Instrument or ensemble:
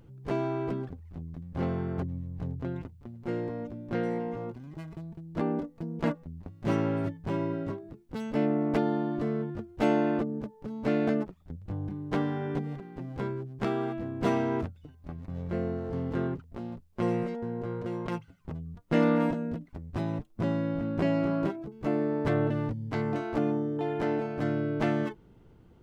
acoustic guitar